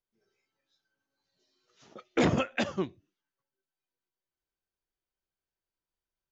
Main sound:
cough